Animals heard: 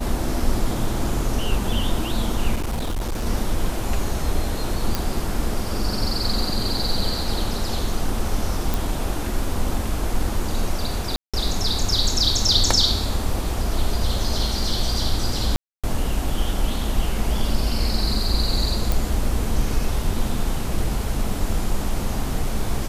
Ovenbird, Pine Warbler, Prairie Warbler, Scarlet Tanager